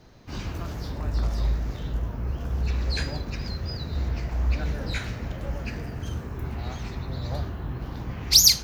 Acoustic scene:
park